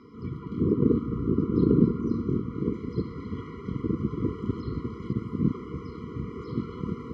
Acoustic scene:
park